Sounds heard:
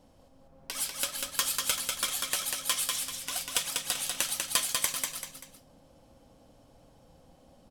cutlery and silverware, domestic sounds and home sounds